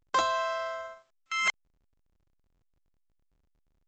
Pick up
sound effect i made from an ipad app
effects, funny, games, sfx, sound